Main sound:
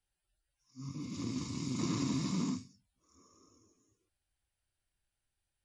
snoring